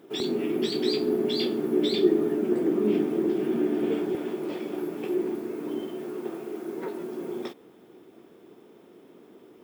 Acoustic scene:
park